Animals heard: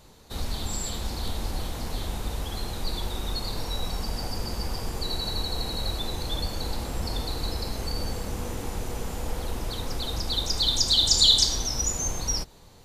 Brown Creeper, Ovenbird, Winter Wren